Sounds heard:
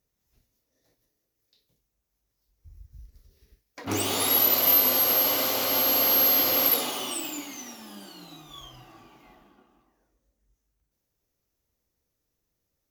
footsteps, vacuum cleaner